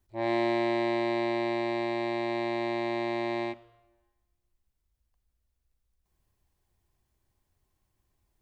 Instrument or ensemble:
accordion